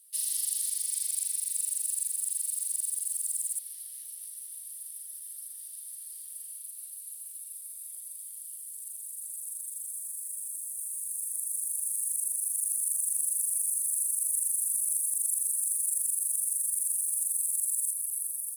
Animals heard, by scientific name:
Tettigonia caudata